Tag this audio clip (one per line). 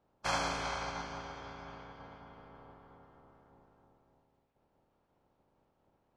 metal
octagon
heavy
drum
kit
signature